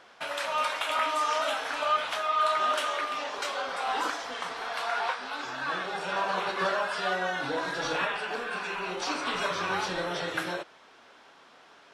spain wins110710
11.07.2010: between 20.30 -23.30. in the beer garden (outside bar) on the Polwiejska street in the center of Poznan in Poland. the transmission of the final Fifa match between Holland and Spain.